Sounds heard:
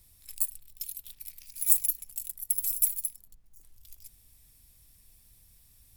keys jangling, domestic sounds and home sounds